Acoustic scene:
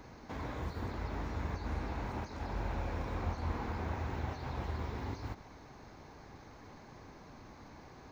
residential area